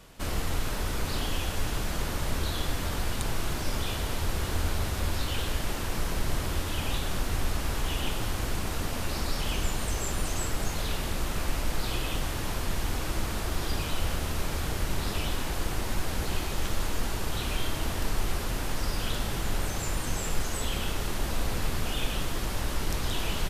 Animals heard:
Blackburnian Warbler, Red-eyed Vireo